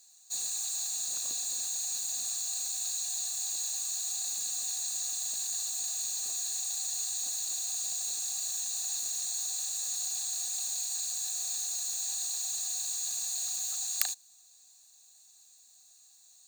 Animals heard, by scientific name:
Baetica ustulata